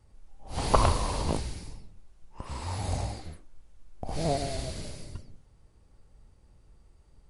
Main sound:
snoring